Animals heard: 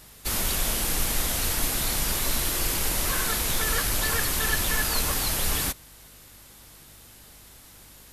Erckel's Francolin, Eurasian Skylark